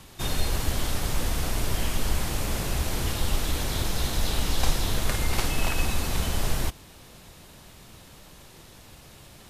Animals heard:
Hermit Thrush, Ovenbird